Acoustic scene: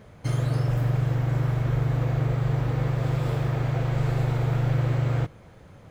elevator